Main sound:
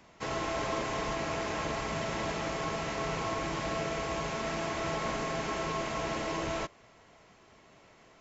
fan